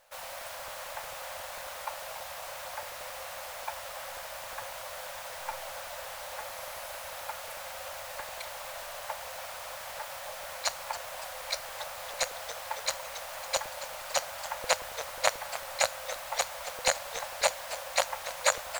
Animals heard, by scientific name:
Eupholidoptera smyrnensis